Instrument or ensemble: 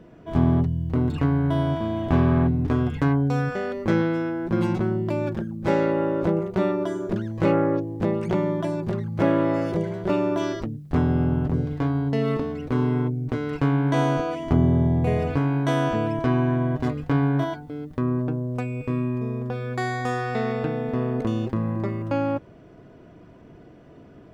acoustic guitar